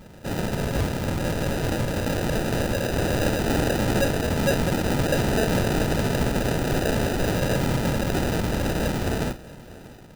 Alanis - Town Hall Square - Plaza del Ayuntamiento
Date: 23rd Feb 2013
This is the sound of the Town Hall Square in Alanis (Sevilla, Spain) in a cold but sunny winter morning. There are lots of birds singing in some shrubs. Two old ladies talk in the background.
Gear: Zoom H4N, windscreen
Fecha: 23 de febrero de 2013
Este es el sonido de la Plaza del Ayuntamiento en Alanís (Sevilla, España) una mañana de invierno fría, aunque soleada. Hay muchos pájaros cantando en unos arbustos. Dos señoras hablan en el fondo.
Equipo: Zoom H4N, antiviento
Alanis, Espana, Sevilla, Seville, Spain, field-recording, grabacion-de-campo, naturaleza, nature, paisaje, pajaros, plaza, pueblo, soundscape, square, village